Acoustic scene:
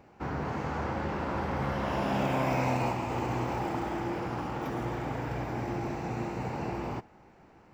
street